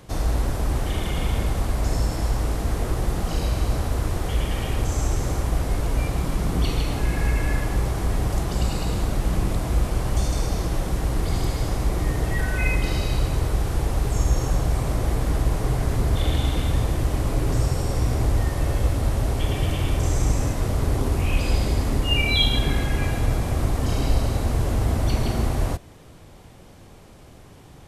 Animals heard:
Wood Thrush